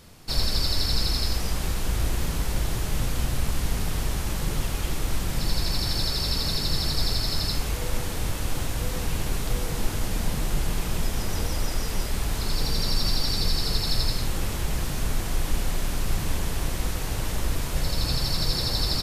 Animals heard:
Dark-eyed Junco, Yellow-rumped Warbler